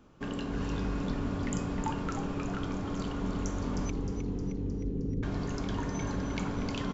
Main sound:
pump